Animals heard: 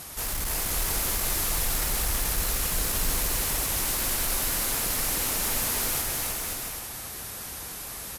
Hawaii Amakihi